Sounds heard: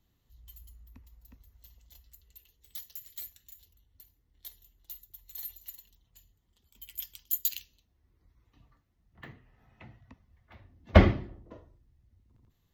keychain, wardrobe drawer open close